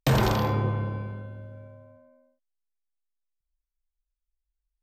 FragSound Gong
done as a costum fragsound for use in the FPS-game warsow.
Use for whatever you like...
hit, timpani, chimes, gong, frag, kill, coin